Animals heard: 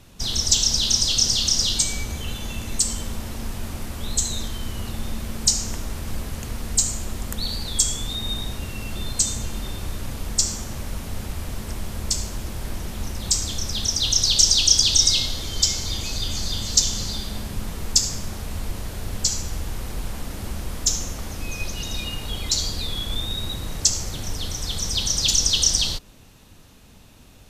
Chestnut-sided Warbler, Eastern Chipmunk, Eastern Wood pewee, Hermit Thrush, Ovenbird